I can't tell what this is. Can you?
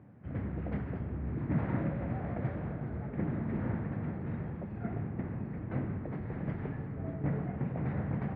Train at Ford Plant 4
Stereo recordings of a train in the train yard at the Ford Assembly Plant in St. Paul, MN. Recorded with a Sony PCM-D50 with Core Sound binaural mics.
engine, field-recording, industrial, train